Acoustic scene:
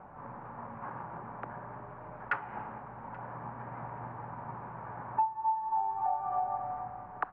elevator